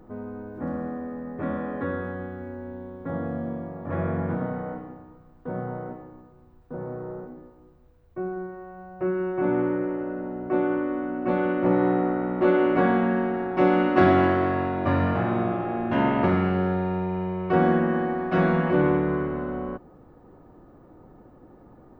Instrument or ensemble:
solo piano